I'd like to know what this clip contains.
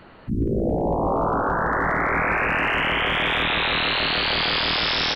left: Sin[700*t + 20*t*Sin[350*t]] / right: Sin[700*t + 40*t*Sin[125*t]] for t=0 to 5
formula, mathematic